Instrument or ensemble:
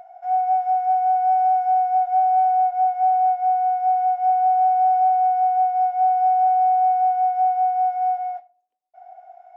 ocarina